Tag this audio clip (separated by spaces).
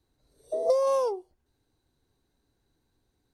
human voice